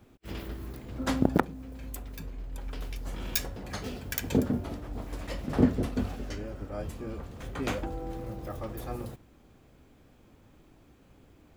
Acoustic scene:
restaurant